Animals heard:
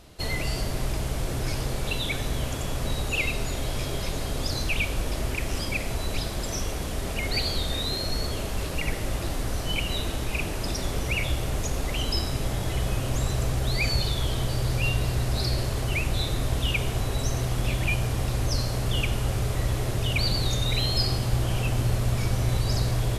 Eastern Wood-Pewee, Gray Catbird